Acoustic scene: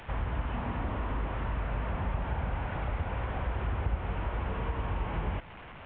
street